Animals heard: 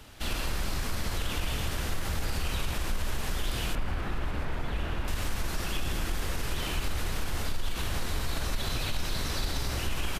Ovenbird, Red-eyed Vireo